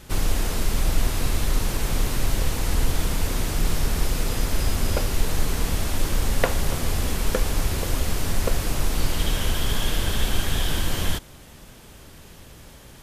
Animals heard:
Black-throated Green Warbler, Red Squirrel